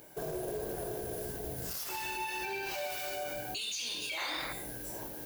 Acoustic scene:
elevator